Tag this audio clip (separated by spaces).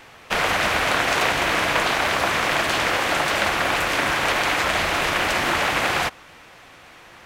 attic field-recording rain rain-in-attic rain-recording texas thunder